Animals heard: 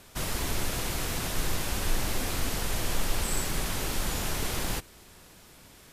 Golden-crowned Kinglet